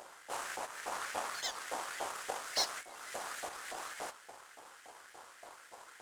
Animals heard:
Hawaii Amakihi